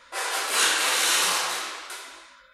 Bonks, bashes and scrapes recorded in a hospital at night.
hit, hospital, percussion